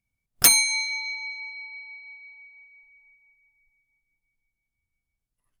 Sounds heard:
bell